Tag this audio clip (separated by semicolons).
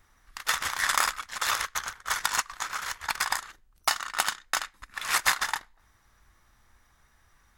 CZ; Czech; Panska; screws